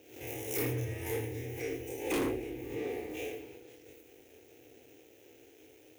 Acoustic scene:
elevator